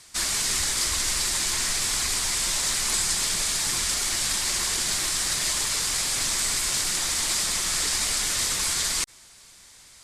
a small torrent clashes at the bottom of a ravine/un arroyo al fondo de un barranco
andalucia, field-recording, nature, south-spain, water